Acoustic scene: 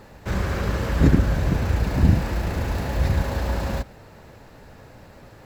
street